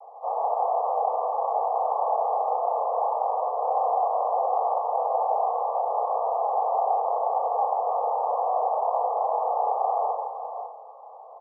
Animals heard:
Red-eyed Vireo